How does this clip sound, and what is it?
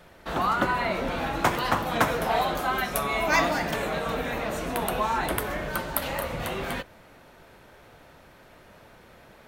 Loyola Field
Loyola High School Field Recording
pong, ping, school, recording, field, loyola, high